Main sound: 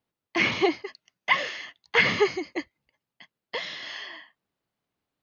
laughter